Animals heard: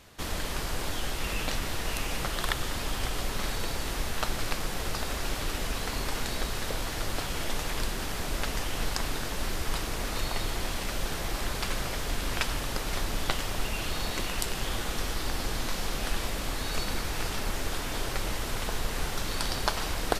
Hermit Thrush, Scarlet Tanager